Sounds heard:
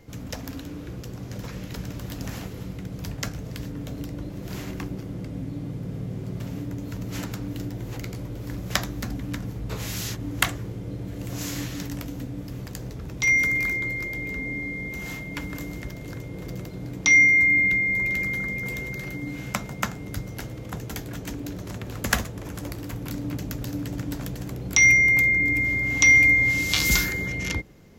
keyboard typing, phone ringing